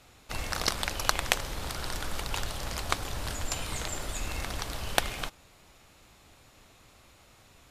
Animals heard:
American Robin, Blackburnian Warbler